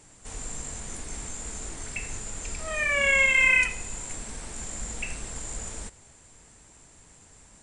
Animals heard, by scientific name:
Leptodactylus podicipinus, Physalaemus albonotatus